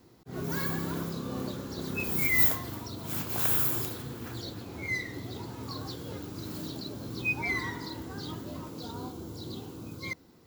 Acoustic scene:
residential area